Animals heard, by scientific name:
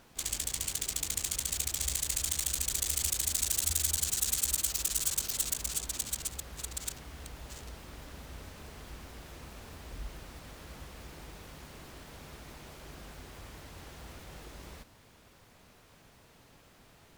Chorthippus acroleucus